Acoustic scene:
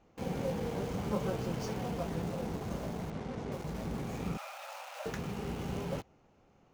subway